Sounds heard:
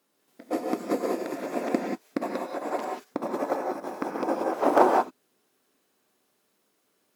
writing, domestic sounds and home sounds